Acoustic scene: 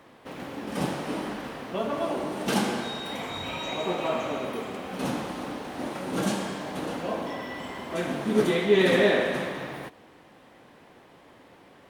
subway station